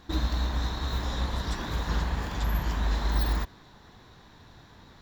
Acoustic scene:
street